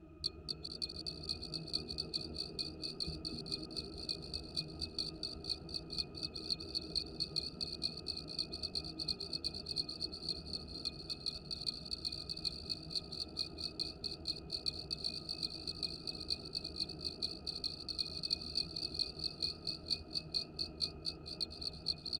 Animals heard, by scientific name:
Loxoblemmus arietulus